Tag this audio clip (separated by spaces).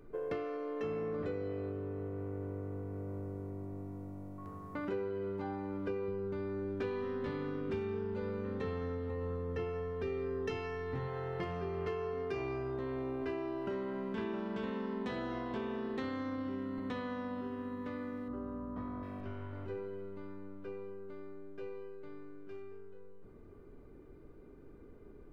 Original Sample Piano